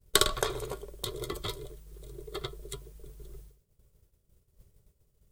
Tin can hitting the ground and rolling to a stop